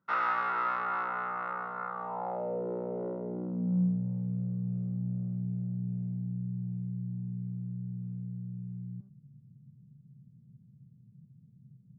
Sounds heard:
guitar, plucked string instrument, musical instrument, music